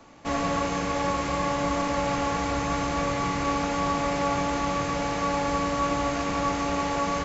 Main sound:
fan